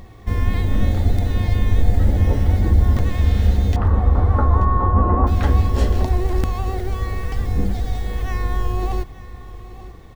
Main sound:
mosquito